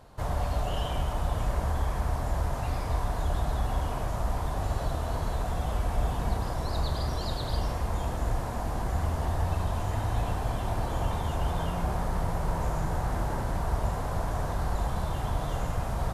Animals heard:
Common Yellowthroat, Veery